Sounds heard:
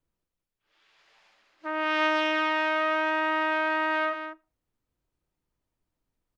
trumpet, brass instrument, musical instrument, music